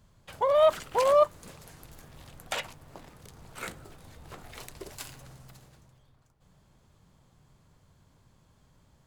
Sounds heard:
chicken and rooster, fowl, livestock and farm animals and working animals, animal